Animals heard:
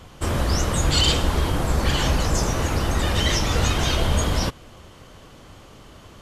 Crimson-fronted Parakeet, Rufous-capped Warbler